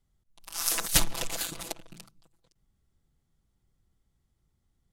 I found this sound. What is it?
open snack bag-1
Opening of a snack bag, Recorded w/ m-audio NOVA condenser microphone.
doritos, papas, chips, envoltura, bag, snack, open